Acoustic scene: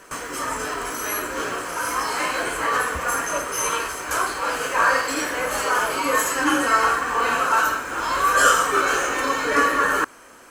cafe